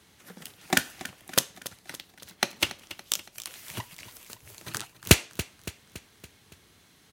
latex glove1.2
A recording of putting on a latex glove, as for a medical examination. Recorded using a condenser microphone, with normalizing with Audacity.
latex, medical, foley, glove, snap